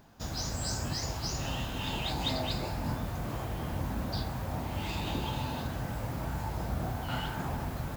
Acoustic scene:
park